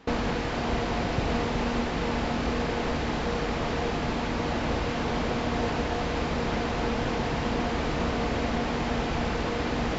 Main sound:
fan